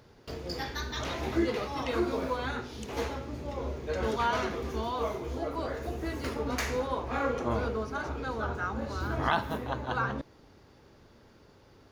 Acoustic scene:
restaurant